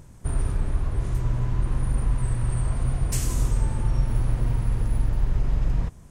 file0133edit LA1030060640
10/30/6 6:40am - downtown los angeles ambiance from sidewalk - buses pass by - a homeless guy looking through trash cans sings loudly
ambience, morning, city, downtown, singing, homeless, field-recording